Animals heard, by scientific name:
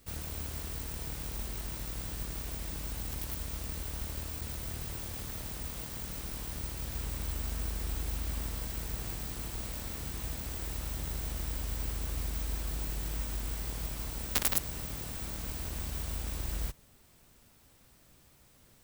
Poecilimon chopardi